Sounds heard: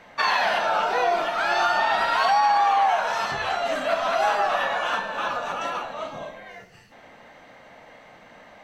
crowd, human group actions